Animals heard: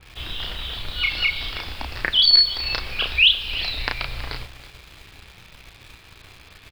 Iiwi